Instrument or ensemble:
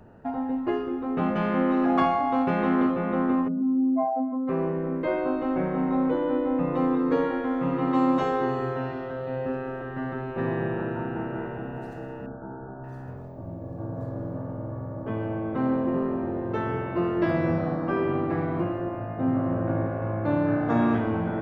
solo piano